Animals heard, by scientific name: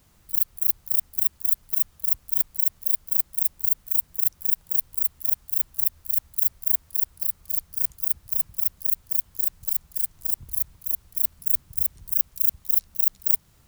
Metrioptera brachyptera